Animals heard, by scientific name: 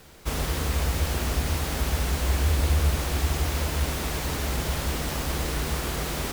Poecilimon antalyaensis